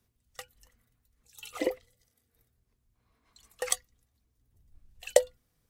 Metal Bottle
The sound of a metal water bottle being tapped and shook both with and without water.
bottle, clang, drips, metal, tapping, water